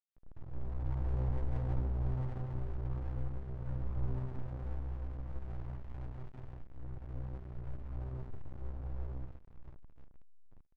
an ominous drone
drone, omenous